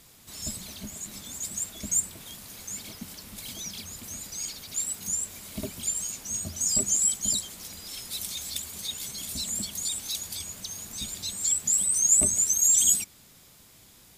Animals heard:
Red-cheeked Cordonbleu, Scarlet-chested Sunbird